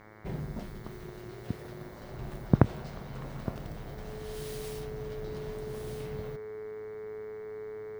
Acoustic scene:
elevator